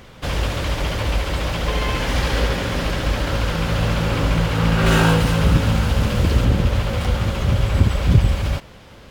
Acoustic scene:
street